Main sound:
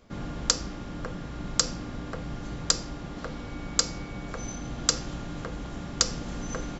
valve